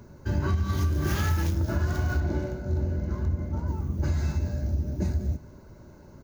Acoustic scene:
car